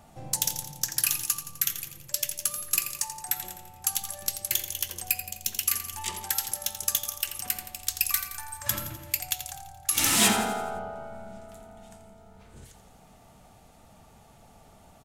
Recording of a crackling broken music box that someone sent to me for sounddesigning purposes. I recorded it through a pair of Neumann KLM 102, throwing it into a grand piano. The room was quite a bit reverberant.
broken, piano, musicbox, experimental, cracking, acoustic, music-box, dare-9